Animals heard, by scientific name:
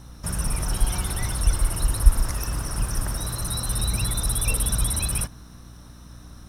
Diceroprocta vitripennis